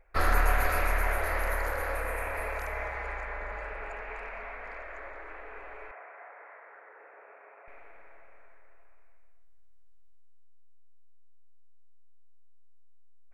Alien Icewind 5
Tweaked percussion and cymbal sounds combined with synths and effects.
Ambience, Sound, Noise, Effect, Gas, Machine, Deep, Wind, Alien, SFX, Air, Artificial